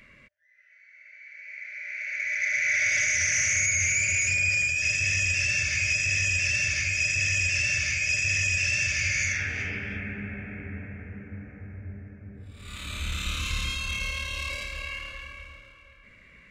Jump-Scare 3
Remix of sound effects to provide a jump scare for a Halloween prop
loud, animatronic, jump-scare, prop, scream